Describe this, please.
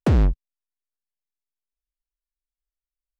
Hardcore Bass 3
Powerfull bass. Enjoy!
trance, gabber, party, bass, hardcore